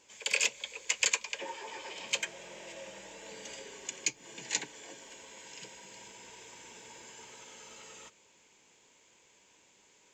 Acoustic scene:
car